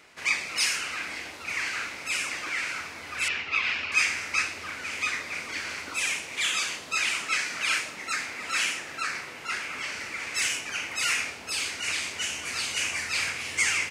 Birds In The Forest.
bird birdsong nature field-recording forest spring birds ambience ambiance ambient sounds forest summer general-noise insects atmosphere soundscape background-sound atmos atmo background
Album: Nature Sound Of Scotland
soundscape, field-recording, insects, bird, forest, atmo, general-noise, nature, ambient, ambience, spring, background-sound, birdsong, birds, atmos, atmosphere, sounds, summer, ambiance, background